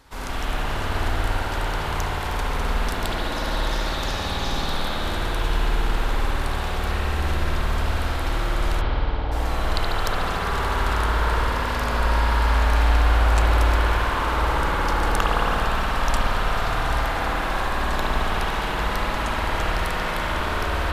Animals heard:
Ovenbird, Pine Warbler